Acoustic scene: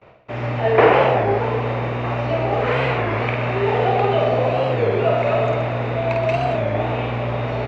restaurant